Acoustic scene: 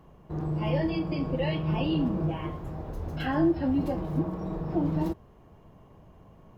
bus